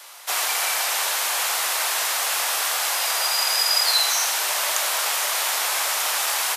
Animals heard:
Black-throated Green Warbler, Blue Jay